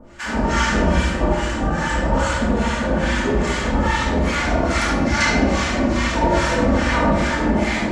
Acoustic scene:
crowded indoor